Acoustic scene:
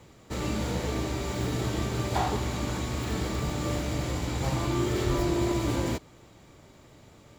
cafe